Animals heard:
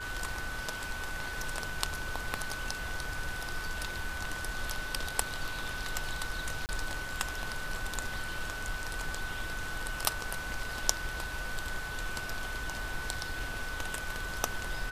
Ovenbird